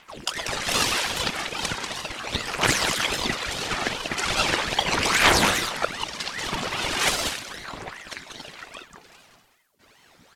Askeleet vedessä / Footsteps, wading, walking in the water, puddle, slush
Kahlausta vedessä, lätäkössä, loskassa.
Paikka/Place: Suomi / Finland / Espoo, Luukki
Aika/Date: 22.04.1969
Tehosteet, Yleisradio, Vesi, Water, Footsteps, Slush, Suomi, Soundfx, Wet, Yle, Walk, Finnish-Broadcasting-Company, Askeleet, Finland, Kahlaus, Wading, Field-recording, Loska, Wade, Walking